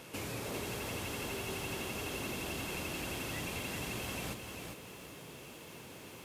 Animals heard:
American Robin, Red-breasted Nuthatch